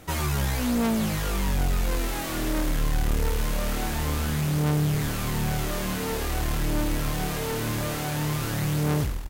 Hoover Meets THX Sound
An Hoover sound where the tail end sounds remarkably similar to the THX movie sound.
Film, Hoover, Hoover-sound, Movie, THX, THX-sound